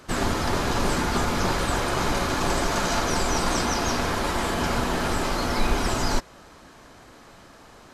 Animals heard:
Rufous-collared Sparrow, unidentified bird